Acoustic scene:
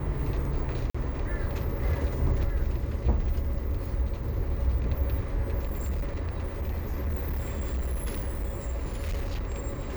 bus